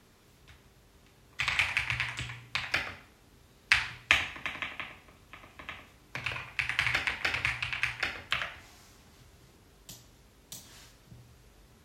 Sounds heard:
keyboard typing